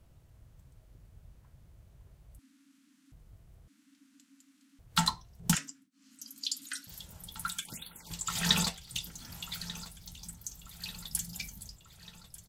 Pooping and Pissing
Going to the toilet.
and in the included documentation (e.g. video text description with clickable links, website of video games, etc.).
annoying, disgusting, eww, excrement, excrementing, filth, filthy, piss, poop, pooping, shit, shits, shitting, stink, stinking, toilet, urine